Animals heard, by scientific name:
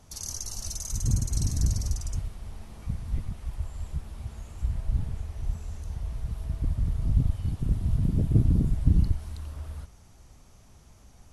Magicicada cassini